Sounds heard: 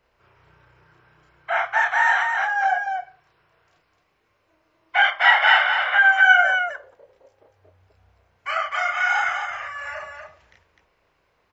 chicken and rooster, fowl, livestock and farm animals and working animals, animal